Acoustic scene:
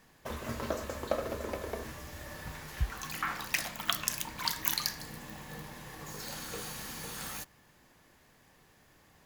restroom